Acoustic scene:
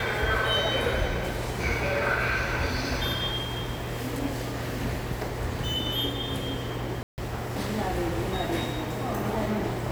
subway station